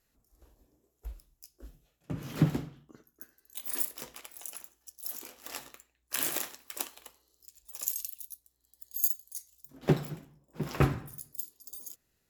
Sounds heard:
footsteps, keychain, wardrobe drawer open close